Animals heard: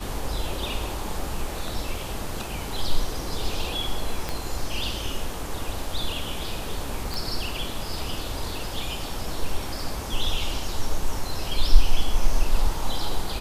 Black-and-white Warbler, Black-throated Blue Warbler, Chestnut-sided Warbler, Ovenbird, Red-eyed Vireo